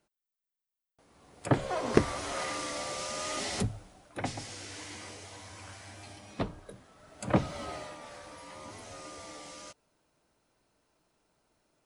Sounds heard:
car, motor vehicle (road), vehicle